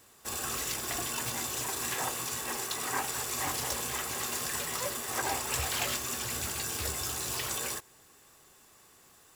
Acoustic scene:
kitchen